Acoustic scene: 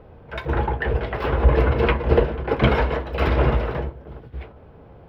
kitchen